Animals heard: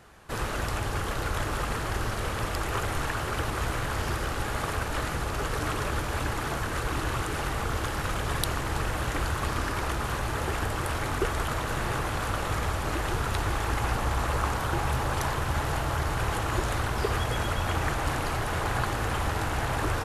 Song Sparrow